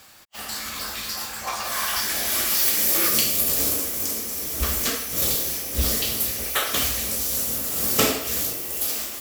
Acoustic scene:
restroom